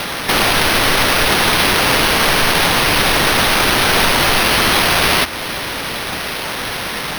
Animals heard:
Black-throated Blue Warbler